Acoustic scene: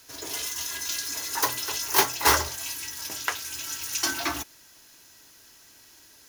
kitchen